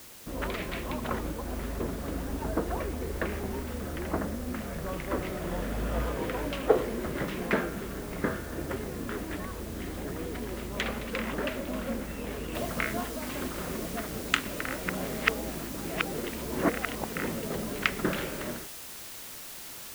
h907 boules 11f whistle
The sound of boules playing.
ambience, boules, field-recording, france, atmosphere